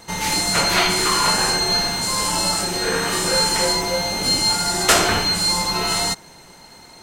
hospital prenatal room beeps and constant tone and nurse activity2 Gaza 2016
medical, room, hospital, care, babies, intensive, prenatal